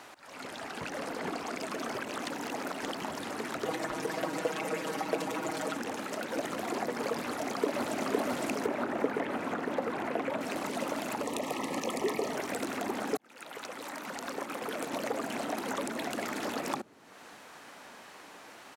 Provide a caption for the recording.
Water Stream-Flowing 06
A selection of nature sounds.
babbling, brook, creek, field-recording, flow, flowing, gurgle, liquid, nature, outdoors, stream, water, wet